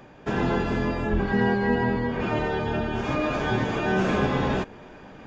Horror theme
I was messing around with audacity and paul-stretch. And geezzzz. This is like Satan's choir and instruments-from-the-underworld had a baby.